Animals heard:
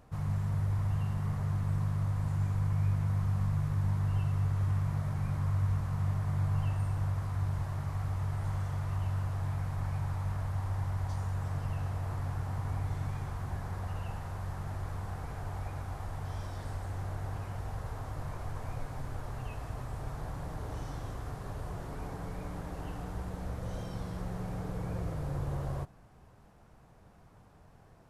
Baltimore Oriole, Gray Catbird, Tufted Titmouse